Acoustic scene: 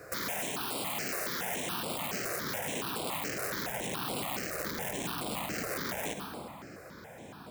street